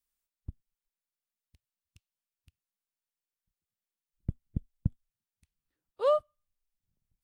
hit mic 2
test sm58 hit
sm58, hit, test